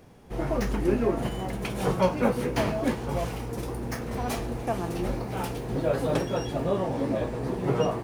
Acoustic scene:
cafe